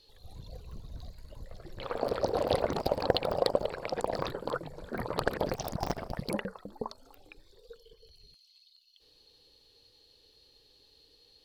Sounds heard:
gurgling, water